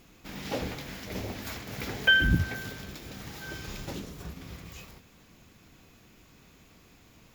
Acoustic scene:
elevator